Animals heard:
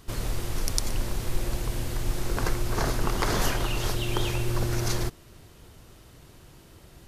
Purple Finch